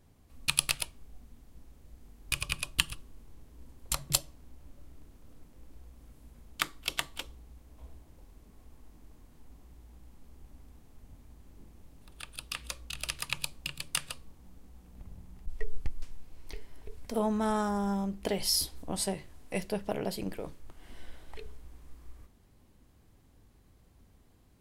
Mechanical keyboard clicking. Different keys (1)
Keycap Clicks 1 cherry mx clear switch
Mechanical keyboard clicking. Different keys
Cherry mx clear mechanical switches
The Cherry MX Clear switch is a medium stiff, tactile, non-clicky mechanical keyboard switch in the Cherry MX family.
The slider is not actually clear but colourless (in effect, translucent white). The word Clear is Cherry's own designation to distinguish it from the older Cherry MX White which is a clicky switch. Older types of the "white" also have translucent white sliders and are therefore visually indistinguishable from clears.
The Cherry MX Tactile Grey switch is used for space bars in keyboards with Cherry MX Clear switches. It has a similarly-shaped stem but a stiffer spring.
MX Clear is reported to have first appeared in 1989; however, it was included in a March 1988 numbering system datasheet for MX switches so it is assumed to have been in production in 1988 or earlier.
cherry, clear, clicking, clicks, key, keyboard, keycaps, mechanical, mx, switches